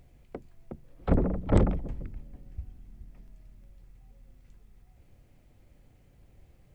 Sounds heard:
thump and thud